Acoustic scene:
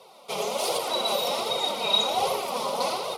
subway station